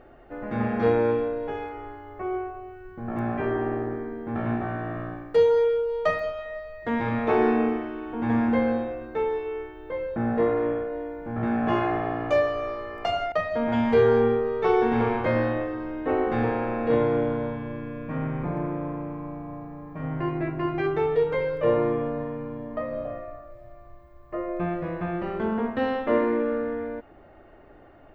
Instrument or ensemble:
solo piano